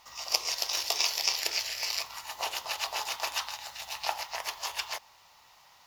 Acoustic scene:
restroom